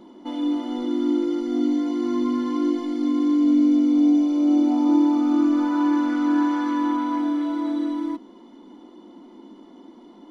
Mainland is a theme for movie background and narration. I create with FL 10 Studio and a midi Korg keyboard.
Atmosperic, Ambiance, Sound-Design, Fantasy, Films, Environment, Scene-Sound, Backgraound